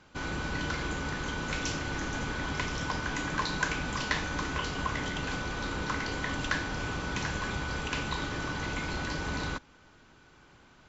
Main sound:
pump